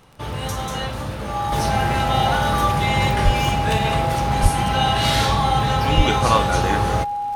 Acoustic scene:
restaurant